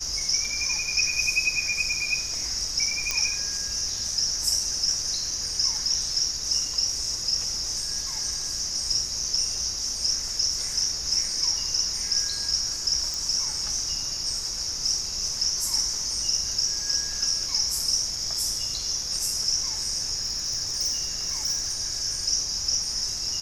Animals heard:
Barred Forest-Falcon, Buff-throated Woodcreeper, Gray Antbird, Thrush-like Wren, unidentified bird